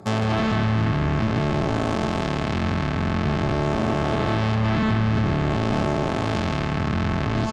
Mopho + Ineko
Something dirty I created with my Mopho and Alesis Ineko. No plans for it. So might as well see if someone has use for it.
bass, dirty, Ineko, Mopho, DSI, phase, pad